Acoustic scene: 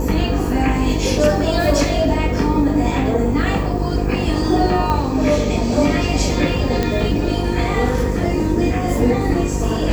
crowded indoor